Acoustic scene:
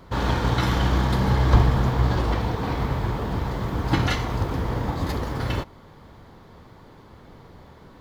residential area